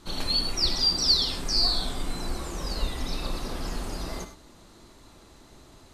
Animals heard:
Rufous-collared Sparrow